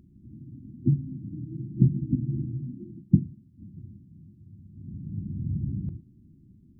Sounds are very ofen a continous wave (cw) which is modulated by a frequency or by amplitude, E.g. 1 kHz is modulated by 10 Hz, A good example is the human voice. Now, I will give you an idea about the wide number of modulations. I recorded the sound of knixing scissors, held close to a microphone: ´siks-six-knix-six-ix...etc. After recording, the signal is amplificated and edited in some eight steps and various modulation steps have changed the tiny six-icks-tix to the sound of a nature catastrophy. Is that possible? Yes, listen to my posting
basics, educational, experimental, modulation, sound